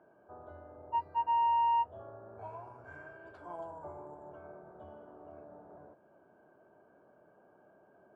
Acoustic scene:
car